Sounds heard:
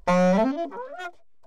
wind instrument and woodwind instrument, musical instrument, music